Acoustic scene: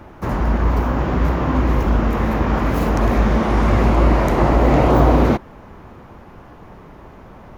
street